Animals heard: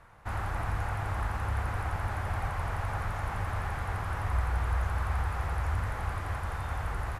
Blue Jay